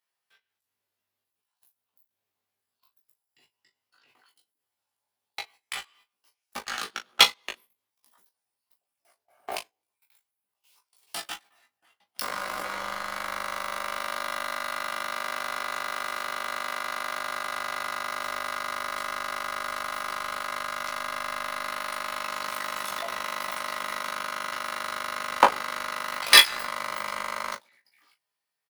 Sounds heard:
coffee machine, cutlery dishes